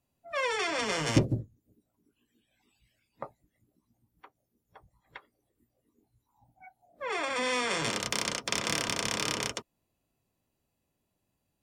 Door-Wooden-Squeak-0008
This is the sound of a common household door squeaking as it is being opened or closed.
This file has been normalized and most of the background noise removed. No other processing has been done.
Wooden, Creak, Squeak